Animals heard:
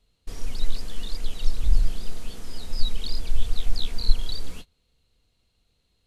Eurasian Skylark